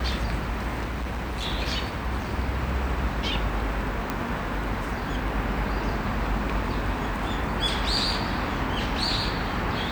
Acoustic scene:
park